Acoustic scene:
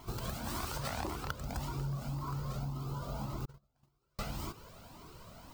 elevator